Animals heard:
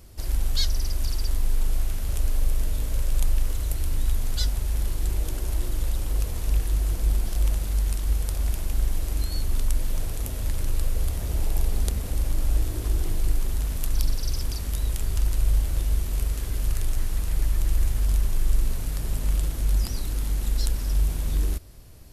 Hawaii Amakihi, Warbling White-eye